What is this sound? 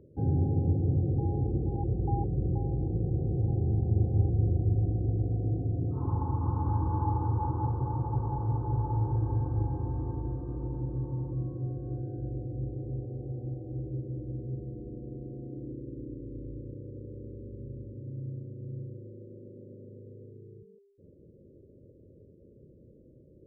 The scream male_Thijs_loud_scream was processed in Spear, creating a submarine-like underwater sound.